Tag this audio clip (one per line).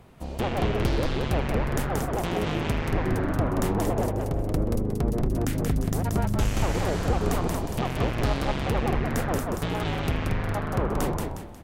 130bpm
Db
loop
major
music
reasonCompact